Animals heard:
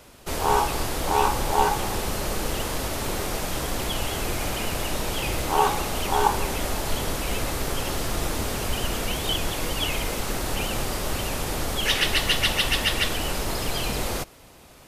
American Robin, Common Raven, Steller's Jay, Yellow-rumped Warbler